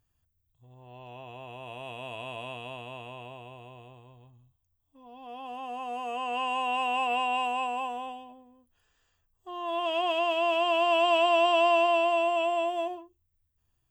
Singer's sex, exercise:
male, long tones